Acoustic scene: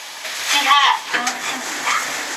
elevator